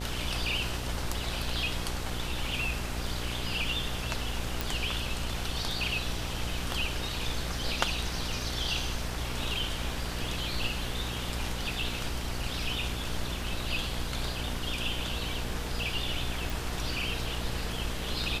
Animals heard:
Black-throated Blue Warbler, Red-eyed Vireo